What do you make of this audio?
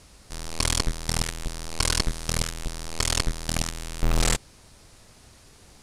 check your volume! Some of the sounds in this pack are loud and uncomfortable.
A collection of weird and sometimes frightening glitchy sounds and drones.
The power's out and all systems are offline, then the emergency backup program flickers into life.
Created in audacity by importing a bmp file into audacity as raw data
audacity, buzz, computer, data, glitchy, machine, raw, robot, science-fiction